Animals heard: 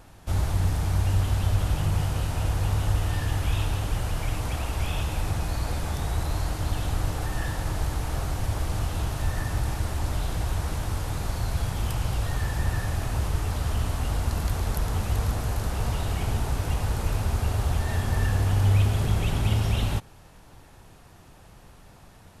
Blue Jay, Great Crested Flycatcher